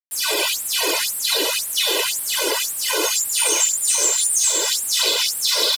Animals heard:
Blackburnian Warbler, Ovenbird, Red-eyed Vireo